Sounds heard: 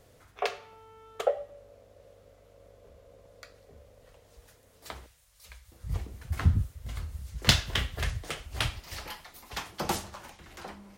door open close, footsteps